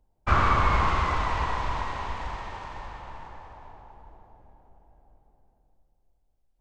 Aeroplane White Noise
Aeroplane approaching/passing by made of White Noise
aeroplane, approaching, by, noise, passing, white-noise